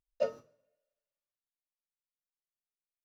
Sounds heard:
cowbell, bell